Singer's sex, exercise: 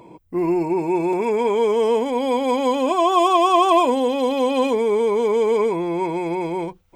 male, arpeggios